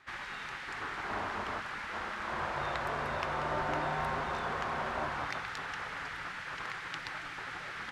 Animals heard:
Blue Jay